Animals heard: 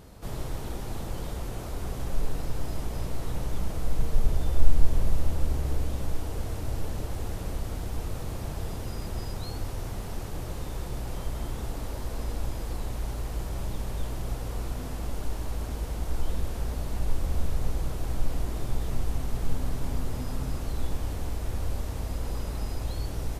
Black-capped Chickadee, Black-throated Green Warbler, Ovenbird